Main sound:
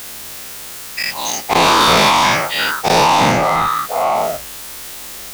throat clearing